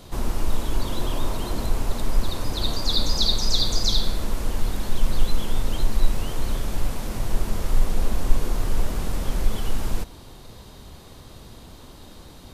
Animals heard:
American Robin, Ovenbird, Purple Finch